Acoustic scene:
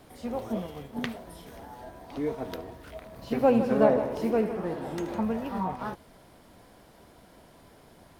crowded indoor